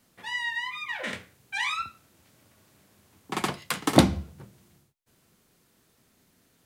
Closing squeaky door
closing a squeaky door
close, closing, clunk, creak, creaky, door, open, opening, shut, squeak, squeaky, wood, wooden